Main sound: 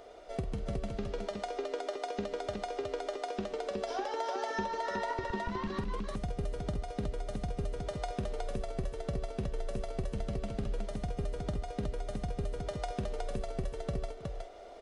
cowbell